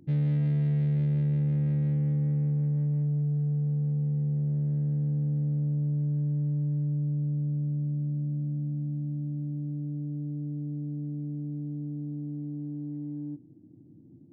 Dist Chr D5th up
Standard D 5th chord. A (5th) string 5th fret, D (4th) string 7th fret, G (3rd) string, 7th fret. Up strum.